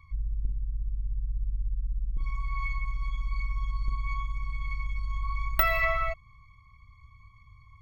I made this track with lmms. Its a little horror and scary. Just listen and decide if you like it or not... You dont have to credit. Write in the comments for what you used it!